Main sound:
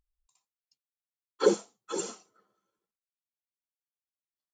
sniff